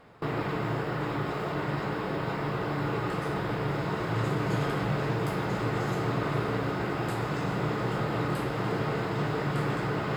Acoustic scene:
elevator